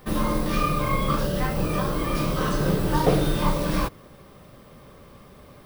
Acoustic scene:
elevator